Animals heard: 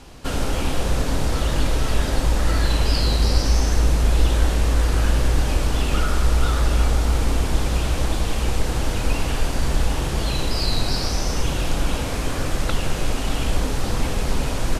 American Crow, Black-throated Blue Warbler, Red-eyed Vireo